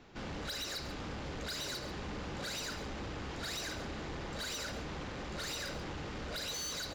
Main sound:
slide rail